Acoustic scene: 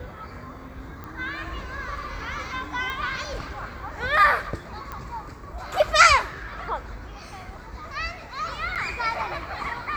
park